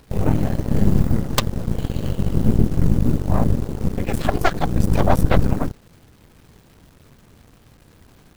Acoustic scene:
car